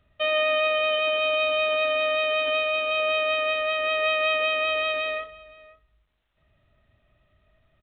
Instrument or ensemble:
violin